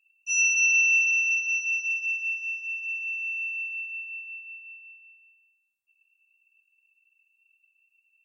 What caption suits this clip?
A nice crisp sound, rather high-pitched.
bell, bowl, meditation, zazen, zen